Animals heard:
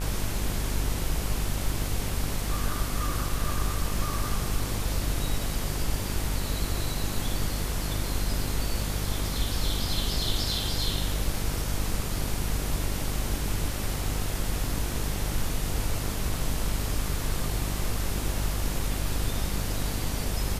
American Crow, Ovenbird, Winter Wren